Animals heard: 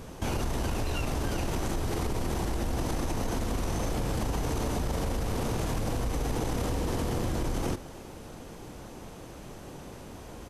Brown Jay